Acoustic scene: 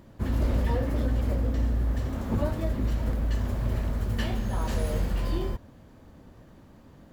bus